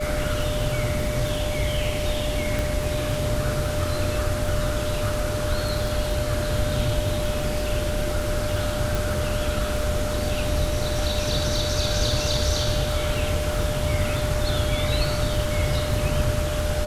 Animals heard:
American Crow, Eastern Wood-Pewee, Northern Cardinal, Ovenbird, Red-eyed Vireo, Veery